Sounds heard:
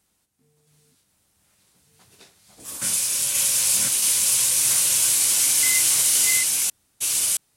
microwave, running water